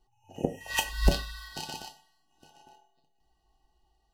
Noise reduction-like timbre with an initial attack and two sets of processed echoes. Reversed version of "Response and Call 1"